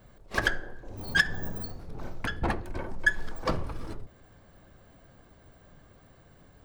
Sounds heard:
squeak